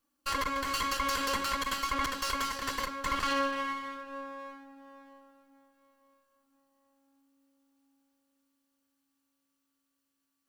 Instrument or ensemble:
dan tranh